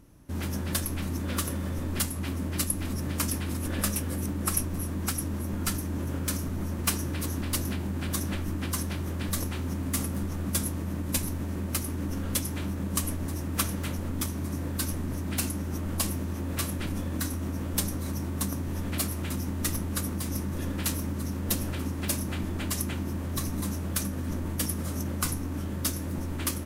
SALZ SCHÜTTLER 03.02.2015 19-37 UHR
These samples were made with my H4N or my Samsung Galaxy SII.
I used a Zoom H4N mobile recorder as hardware, as well as Audacity 2.0 as Software. The samples were taken from my surroundings. I wrote the time in the tracknames itself. Everything was recorded in Ingolstadt.
ambiance, nature, field-recording